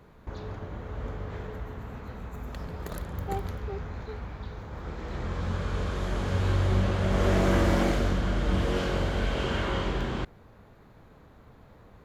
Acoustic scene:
street